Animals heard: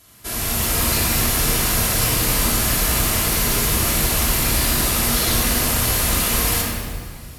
Hawaii Amakihi, House Finch